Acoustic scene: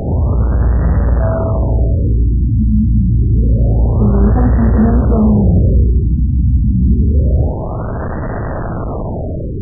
bus